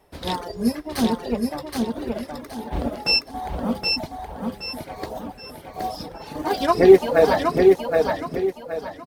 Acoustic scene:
crowded indoor